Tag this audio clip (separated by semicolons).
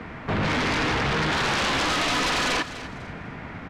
ambient; background; d; dark; dee-m; drastic; ey; glitch; harsh; idm; m; noise; pressy; processed; soundscape; virtual